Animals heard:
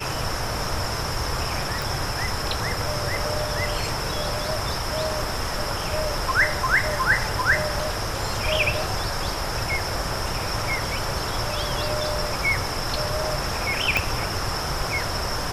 Slate-colored Boubou, Sombre Greenbul